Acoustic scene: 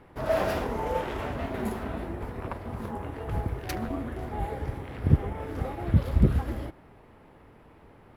residential area